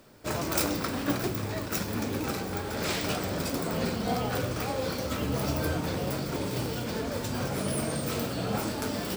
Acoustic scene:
crowded indoor